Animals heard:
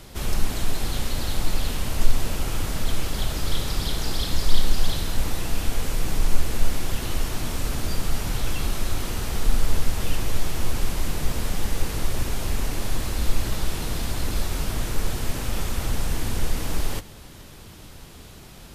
Ovenbird